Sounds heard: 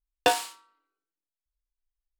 snare drum, drum, percussion, musical instrument, music